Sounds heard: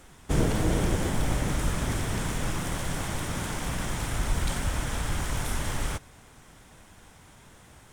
thunder, rain, water, thunderstorm